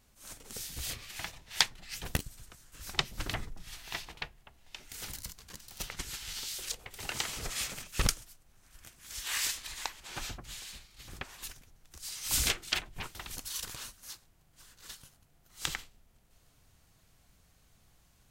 Leafing through papers
Leafing through some papers.